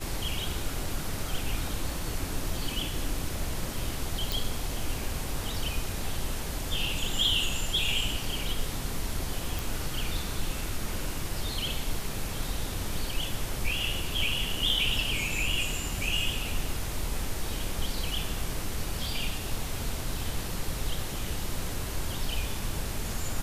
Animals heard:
Black-and-white Warbler, Great Crested Flycatcher, Red-eyed Vireo, Scarlet Tanager